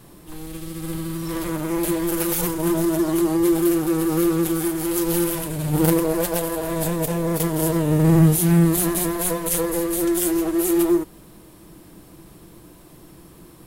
A bumblebee recorded with a Zoom h4n - onboard mics.
field-recording, bee, buzzing, h4n, bumblebee, nature, insect